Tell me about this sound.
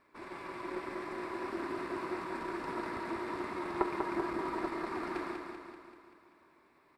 Water running out of the water tap.